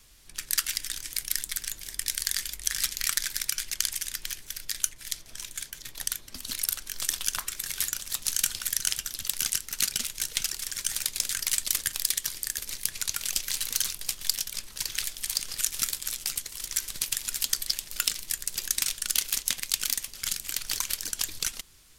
This is an overdubbed track of various Pinecones. I pressed my fingertips down along the sides of the Pinecone and make a fluttery sound of pitches.
Cone, design, Pine, sound, Texture